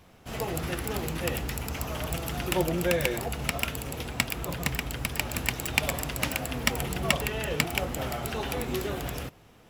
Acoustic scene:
crowded indoor